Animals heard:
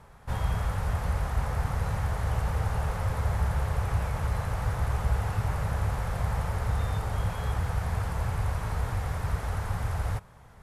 Black-capped Chickadee